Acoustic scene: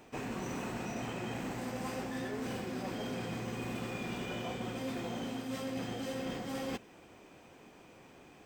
subway